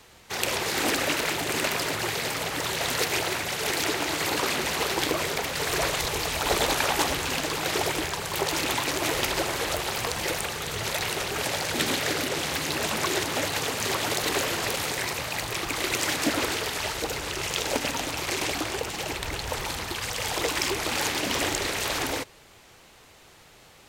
River Wandle - Shallow River Medium Flow
Recording of a medium paced shallow river made with a pair of NTG1s in XY arrangement into a Tascam DR-40. No processing other than a low cut to take off the worst of the rumbles and some editing to take off some bumps and gusts of wind.
Further notes:
There's a little traffic in the background. This is London.
The recording was made by hanging the mics by a rope over a bridge over the water - the panning, therefore, is allover the shop as they twist and turn all over the place.
It's not always very obvious but one of my cables was dodgy and every so often you can hear a quiet, high squeak, I think, because of this. Sorry.
field-recording, traffic